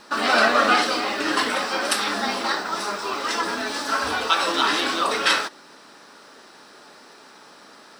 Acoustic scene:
restaurant